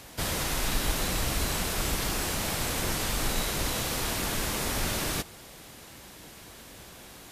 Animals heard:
Golden-crowned Kinglet, Mountain Chickadee